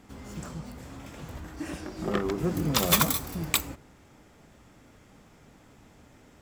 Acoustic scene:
restaurant